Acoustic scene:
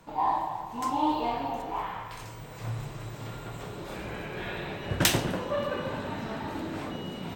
elevator